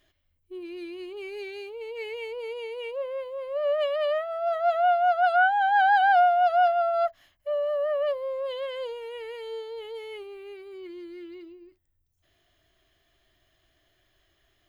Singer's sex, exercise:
female, scales